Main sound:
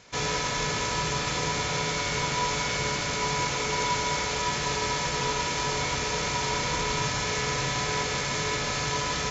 pump